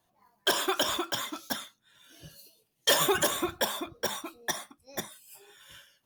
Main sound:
cough